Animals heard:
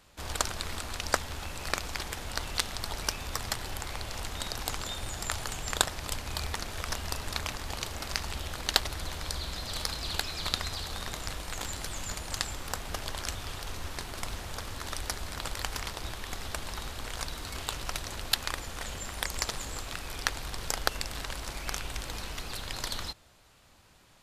American Robin, Blackburnian Warbler, Ovenbird